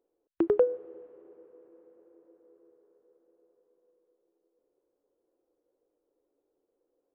soft-blip-E Major
A gentle positive sting.